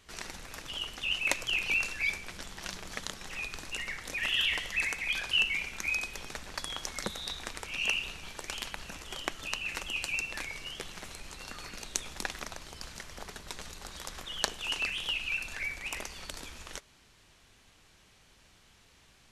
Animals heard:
Apapane, Omao, Red-billed Leiothrix